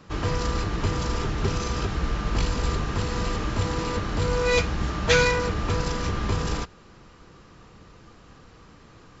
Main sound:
slide rail